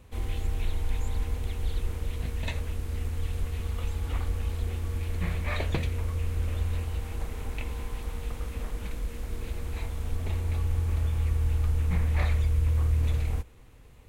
Ambi - Oil welding in field cows birds, more distance - binaural stereo recording DPA4060 NAGRA SD - 2012 01 19 California N-E of Bakersfield
California, binaural, SD, cows, NAGRA, ambi, stereo, ambiance, DPA, welding, 4060, field, birds